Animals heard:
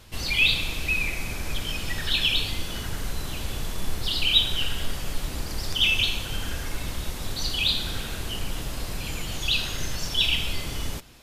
American Robin, Black-throated Blue Warbler, Black-throated Green Warbler, Brown Creeper, Red-eyed Vireo, Wood Thrush